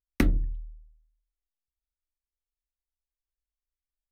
WATERKICK FOLEY - HARM LOW 06
Bass drum made of layering the sound of finger-punching the water in bathtub and the wall of the bathtub, enhanced with lower tone harmonic sub-bass.
foley, bassdrum, percussion